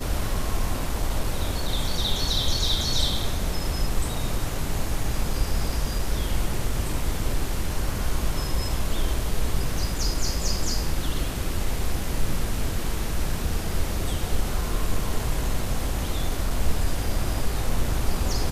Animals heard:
Black-throated Green Warbler, Blue-headed Vireo, Nashville Warbler, Ovenbird